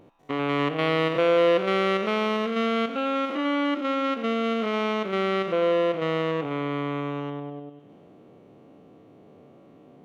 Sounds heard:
wind instrument and woodwind instrument, musical instrument, music